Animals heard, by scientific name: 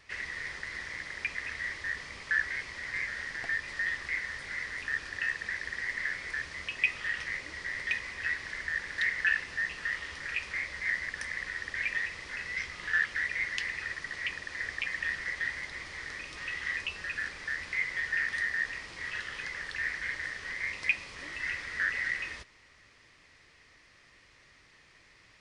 Boana bischoffi, Sphaenorhynchus surdus